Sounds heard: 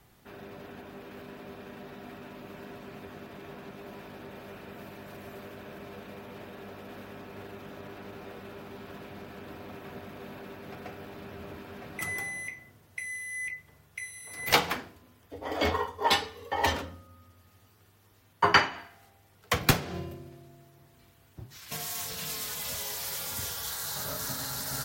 cutlery dishes, microwave, running water